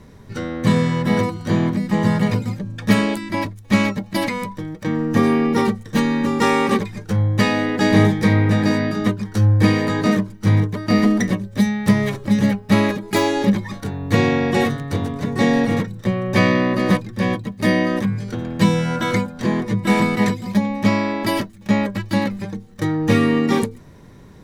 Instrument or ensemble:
acoustic guitar